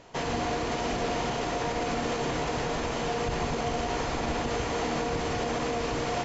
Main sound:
fan